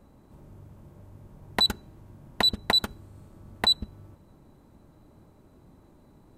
Pressing coffee machine buttons and they peep. This is DeLonghi coffee machine.
XY-Stereo.